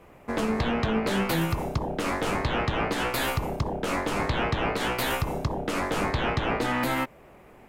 Happy Loop #2
A happy loop made in FL Studio.
2021.
drums, funny, playground, synth